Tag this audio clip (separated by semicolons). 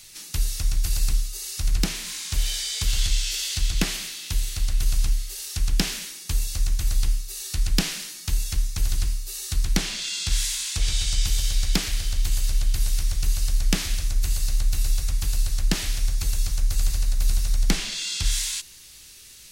Drum-Set; Compressed; Mastering